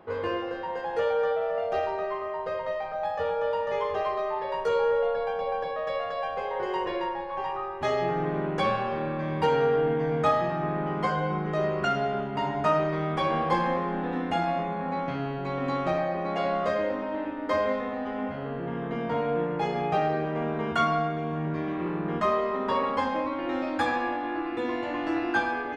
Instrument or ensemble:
solo piano